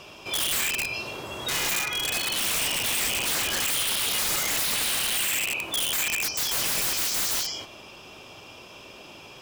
pine lake SF may2017
Pine Lake San Francisco 5/2017
field-recording, spring, forest, birdsong, ambiance, nature, bird, ambience, ambient, birds